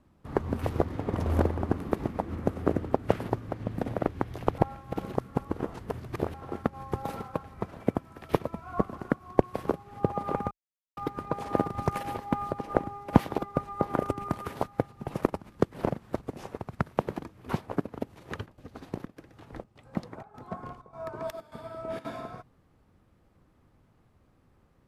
Walking On Snow
Last Night When I went Out For Photography, I Decided To Record The Sound Of My Foots When They Was Sinking In The Snow.
snow, breath, night, winter, sreet, walking